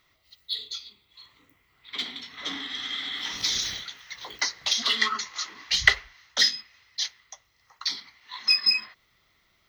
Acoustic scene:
elevator